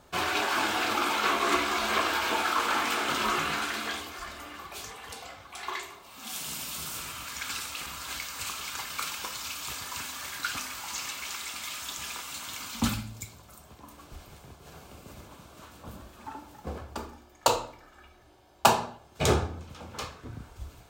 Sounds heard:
door open close, light switch, running water, toilet flushing